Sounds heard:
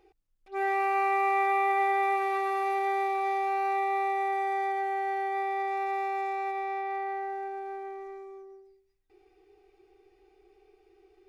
wind instrument and woodwind instrument, musical instrument, music